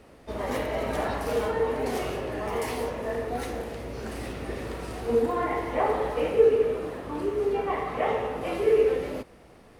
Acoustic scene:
subway station